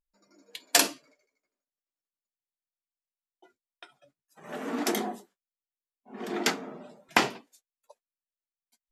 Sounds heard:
wardrobe drawer open close